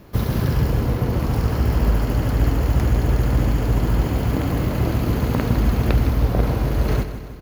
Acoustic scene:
residential area